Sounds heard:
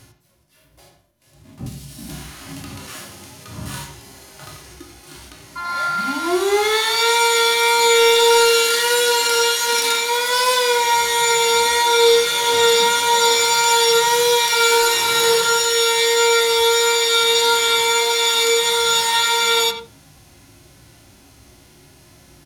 footsteps, vacuum cleaner